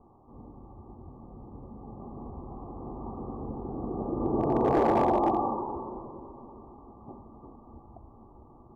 English Countryside (Suffolk) - Car Drive-by - Distant
A car drives by in the distance whilst out in the English countryside of Suffolk -- If you find this sound helpful, I'm happy to have a coffee bought for me ☕ (but you don't have too!)
♪♫ | RK - ☕ Buy me a coffee?